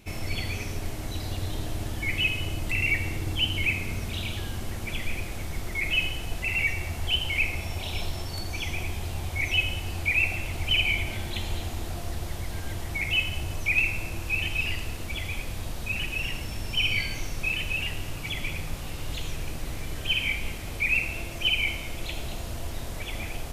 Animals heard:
American Robin, Black-throated Green Warbler